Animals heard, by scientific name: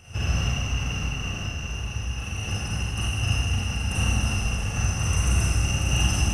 Microcentrum rhombifolium